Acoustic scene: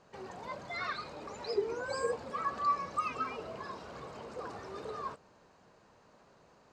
park